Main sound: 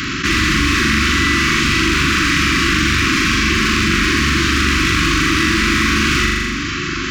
fan